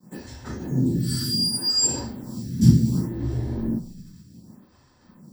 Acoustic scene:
elevator